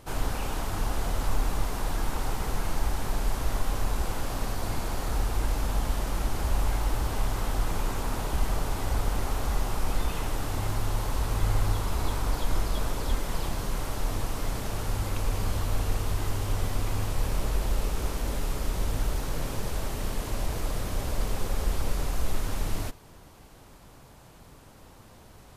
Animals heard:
Ovenbird